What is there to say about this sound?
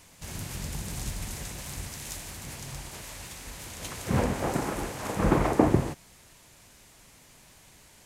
Rain Ambience Loopable With Thunder 3 Variation
ambiance, ambient, atmosphere, calm, rain, soft, softrain